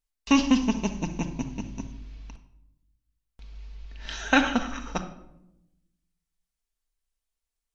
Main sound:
laughter